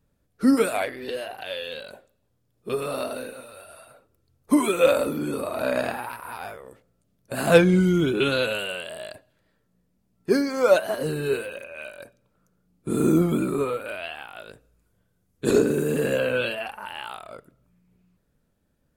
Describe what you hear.
dumb moans
Me moan and roar in my recorder like aggressive lunatic